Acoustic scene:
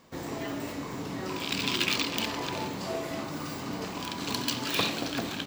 cafe